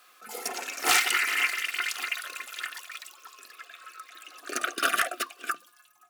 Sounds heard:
toilet flush, gurgling, domestic sounds and home sounds, water